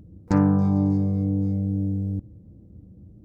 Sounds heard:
electric guitar, strum, guitar, plucked string instrument, musical instrument, music